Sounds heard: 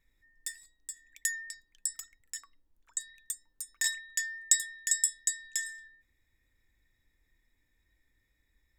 chink and clink, glass